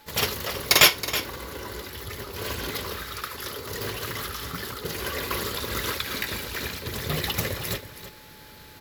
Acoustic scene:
kitchen